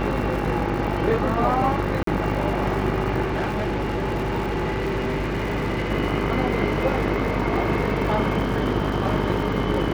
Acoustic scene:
subway